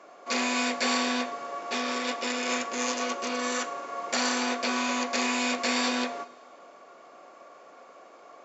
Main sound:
slide rail